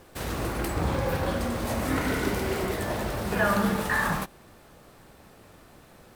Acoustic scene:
elevator